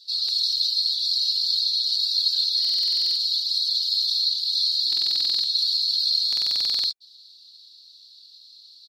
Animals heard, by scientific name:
Cyclochila australasiae